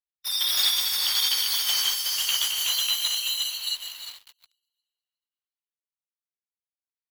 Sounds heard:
chime, bell